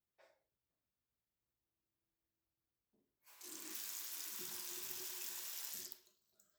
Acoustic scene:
restroom